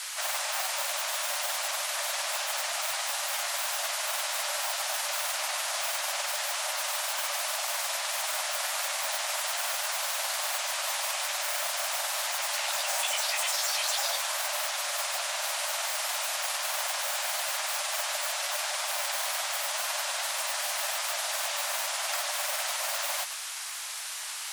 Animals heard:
Ovenbird